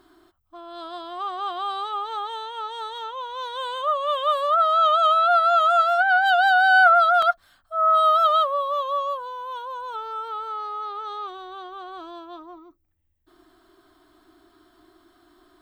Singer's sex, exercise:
female, scales